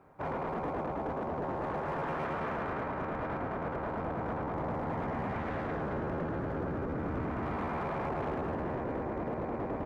Probably another jamming radio station
interference, electronic, radio, shortwave, ham, jamming, noise